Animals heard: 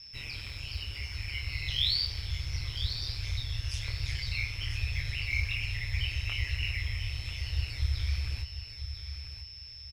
Apapane, Iiwi, Red-billed Leiothrix